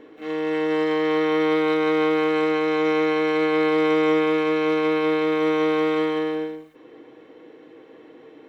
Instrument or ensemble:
viola